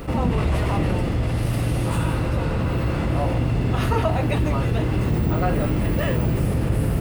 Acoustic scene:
subway